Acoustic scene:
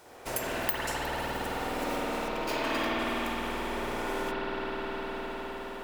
restaurant